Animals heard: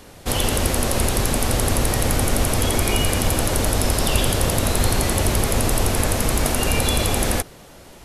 Red-eyed Vireo, Wood Thrush